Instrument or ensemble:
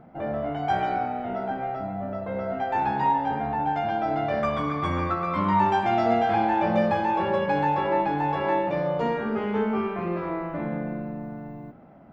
solo piano